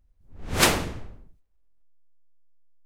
A simple whoosh effect. Medium-length and high.